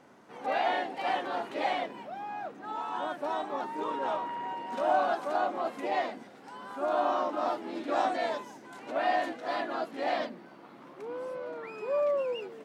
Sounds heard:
singing, human voice